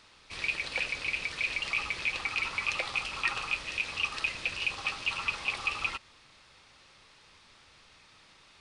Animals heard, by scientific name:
Boana prasina, Sphaenorhynchus surdus